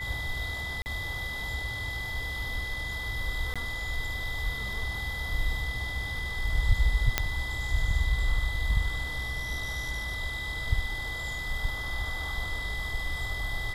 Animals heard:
Cedar Waxwing